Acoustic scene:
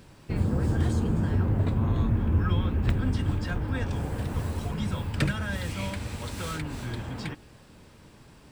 car